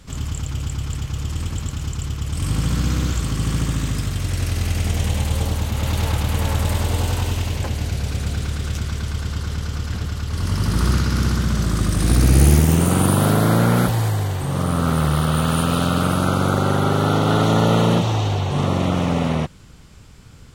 Henkilöauto, lähtö asfaltilla / A car pulling away on asphalt, Volkswagen 1300, a 1967 model
Volkswagen 1300, vm 1967, kuplavolkkari. Käynnistys lähellä, lähtö ja etääntyy. (VW 1300, 36 hv).
Paikka/Place: Suomi / Finland / Vihti
Aika/Date: 01.11.1995
Auto, Autoilu, Autot, Cars, Field-Recording, Finland, Finnish-Broadcasting-Company, Motoring, Soundfx, Suomi, Tehosteet, Yle, Yleisradio